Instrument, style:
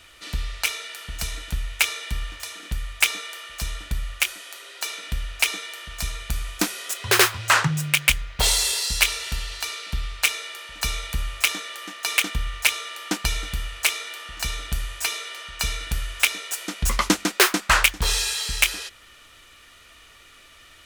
drum kit, funk